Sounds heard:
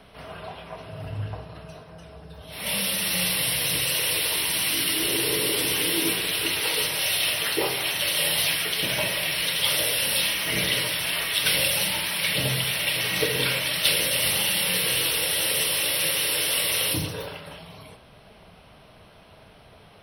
running water